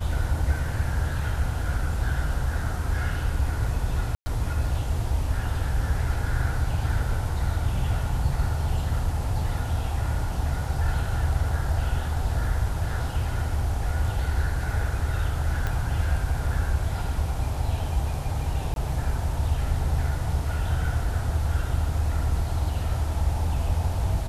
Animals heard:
American Crow